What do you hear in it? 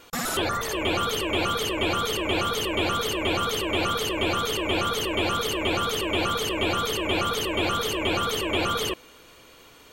raw epdf
Raw data of a DOS executable file. The result is this strange and curious sound with varied bleeps in a semi-loop.